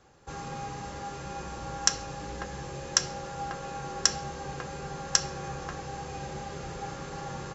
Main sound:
valve